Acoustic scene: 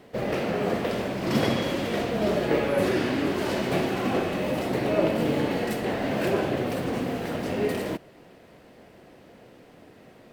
subway station